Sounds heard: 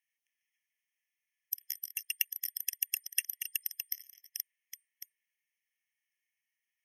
bell